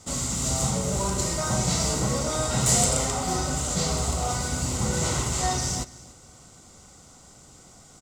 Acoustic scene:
restaurant